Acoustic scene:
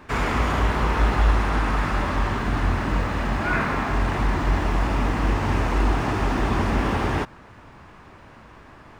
street